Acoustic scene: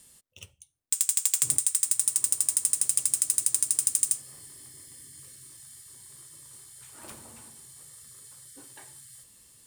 kitchen